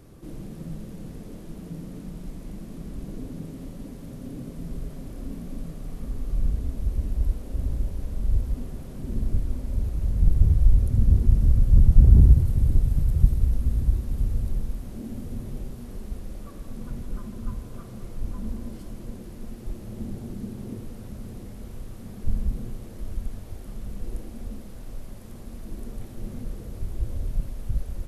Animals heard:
Canada Goose